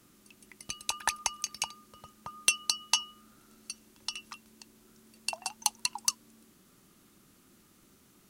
water cups and spoons
I needed the sound of someone rinsing watercolour brushes in a jar of water and also rattling a teaspoon in a cup. This is exactly what the recording is, captured with a Shure Sm58 and a Marantz hard drive digital recorder.
teacups, water, theatre, video, brushes, cinema, fx, painting, sound-effects, film